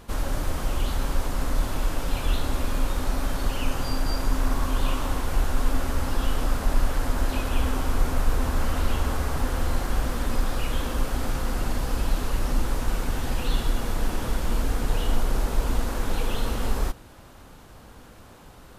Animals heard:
Black-throated Green Warbler, Red-eyed Vireo